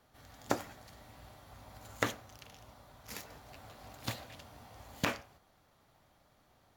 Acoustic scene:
kitchen